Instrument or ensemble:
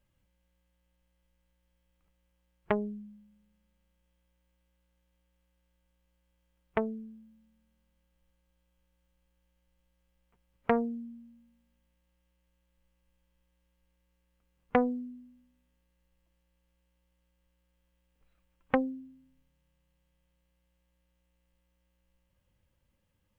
electric guitar